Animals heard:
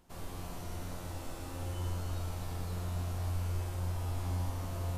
Eastern Wood pewee, Hermit Thrush